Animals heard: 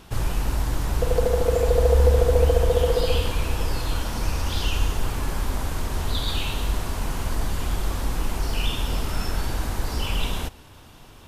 American Robin, Black-throated Blue Warbler, Black-throated Green Warbler, Pileated Woodpecker, Red-eyed Vireo